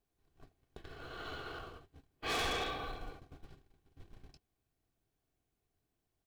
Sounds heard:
sigh, breathing, respiratory sounds, human voice